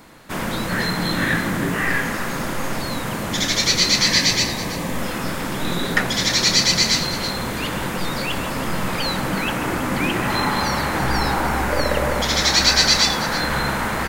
garden02 6 channel
Recorded with Zoom H2 at 7:30 am. Near street-noice with several birds
graz, 6channel, birds, garden, morning